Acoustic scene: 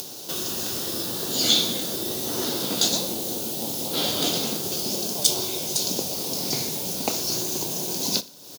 residential area